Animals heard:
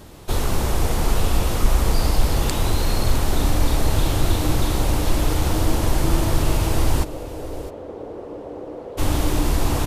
Eastern Wood pewee, Ovenbird